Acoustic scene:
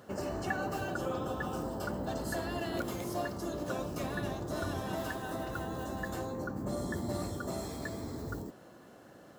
car